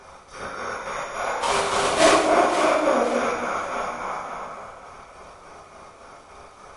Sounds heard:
breathing, respiratory sounds